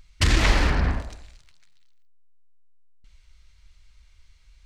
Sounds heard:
boom, explosion